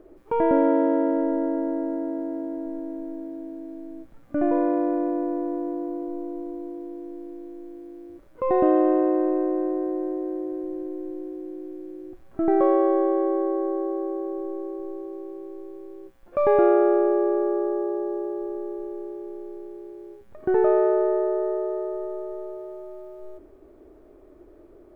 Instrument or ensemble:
electric guitar